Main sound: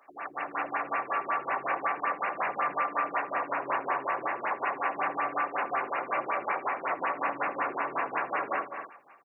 lawn mower